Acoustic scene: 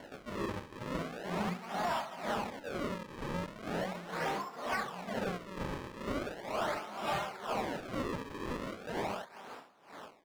crowded indoor